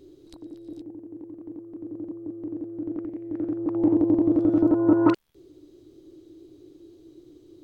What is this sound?
pin glitch2
abstract, glitch, musiqueconcrete, noise, processed